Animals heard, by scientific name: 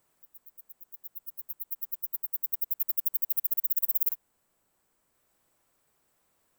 Platystolus martinezii